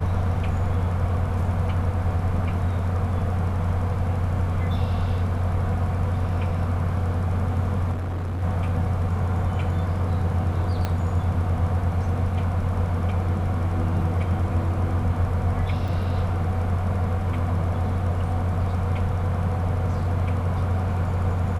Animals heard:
Downy Woodpecker, Red-winged Blackbird